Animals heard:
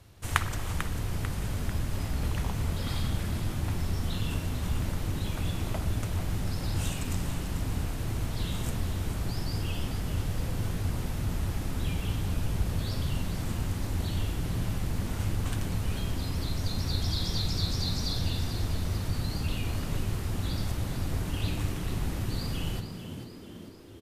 Black-throated Green Warbler, Ovenbird, Red-eyed Vireo